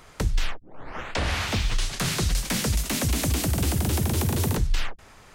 Granular Reversed
This is based on a drum loop using One from the famous Dubstep samples then uising a Dblue Glitch FX